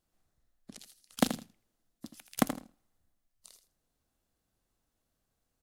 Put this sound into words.
candy bar drop
Picking up a dropping a snickers candy bar onto a wooden surface a bunch of times.